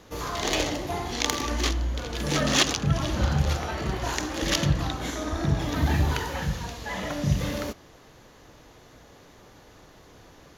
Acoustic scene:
cafe